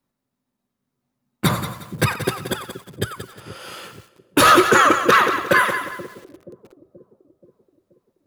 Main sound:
cough